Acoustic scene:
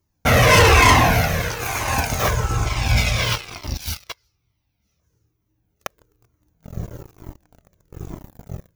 elevator